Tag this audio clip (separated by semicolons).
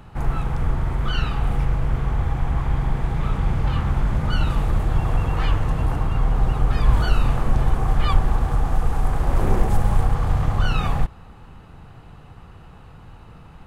field-recording; harbour; ijmuiden; netherlands; seagulls; ships